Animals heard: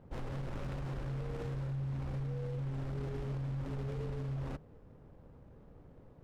White-tipped Dove